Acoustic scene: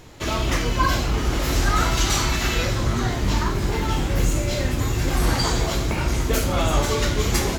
restaurant